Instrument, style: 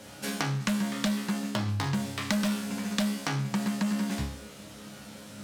drum kit, funk